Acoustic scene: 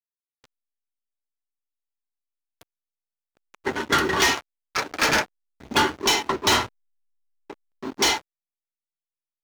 kitchen